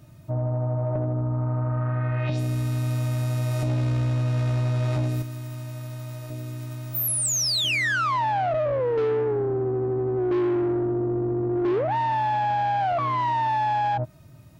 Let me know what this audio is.
annoying cwejman sounds
An edited collection of clips from a session on my Cwejman S1 modular analogue synth.
analogue, modular, cwejman, analog, lfo, synth, insane, pulsing, bass, crazy